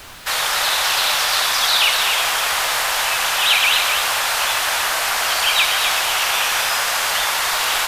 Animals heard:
Ovenbird, Red-eyed Vireo